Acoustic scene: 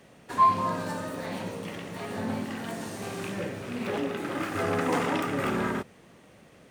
cafe